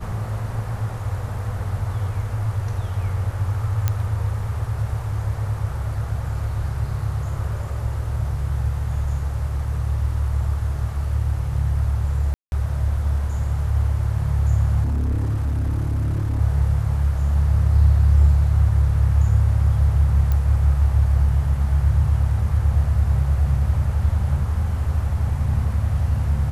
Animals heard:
Northern Cardinal